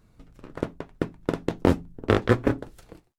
Sonido de un globo al frotarse
Sound of rubbing a baloon
chirping, cracking, oxidado, Rechinido, rusty, traquido